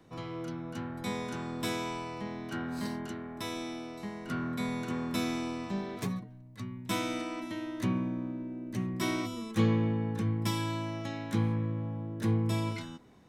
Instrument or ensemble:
acoustic guitar